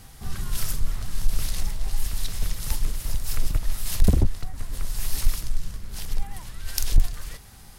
Walk through the pine in Prat of Llobregat. Recorded with a Zoom H1 recorder.